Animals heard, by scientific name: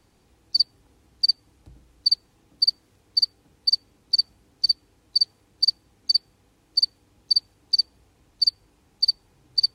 Acheta domesticus